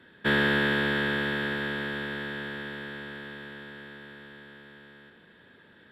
fdbck50xf49delay14ms
A 14 ms delay effect with strong feedback and applied to the sound of snapping ones fingers once.